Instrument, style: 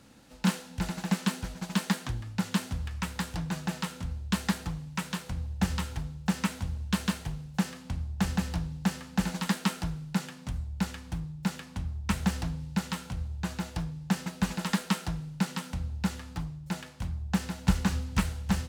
drum kit, latin